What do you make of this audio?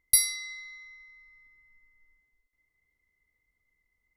Hard open triangle sound